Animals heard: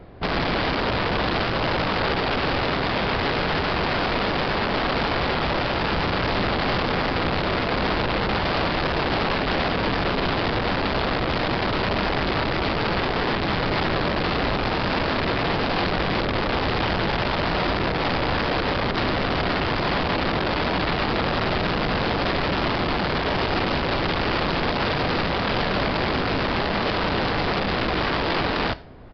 Black-capped Chickadee